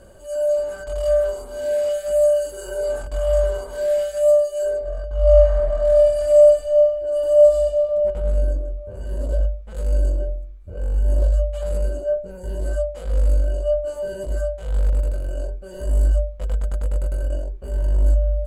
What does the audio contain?
bohemia glass glasses wine flute violin jangle tinkle clank cling clang clink chink ring